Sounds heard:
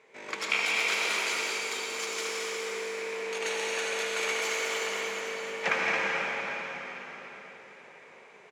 coffee machine, cutlery dishes, wardrobe drawer open close